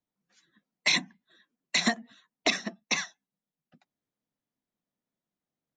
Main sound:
throat clearing